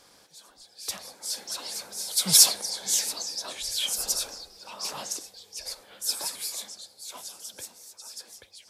whispers-supernatural
overlayed whispers with moderate echo and delay. enjoy.